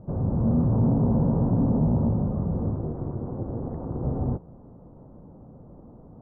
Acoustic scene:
bus